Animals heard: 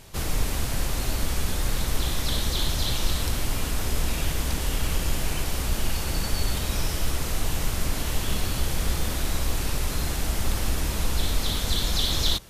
Black-throated Green Warbler, Ovenbird